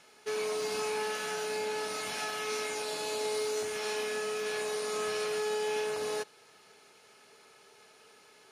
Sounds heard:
vacuum cleaner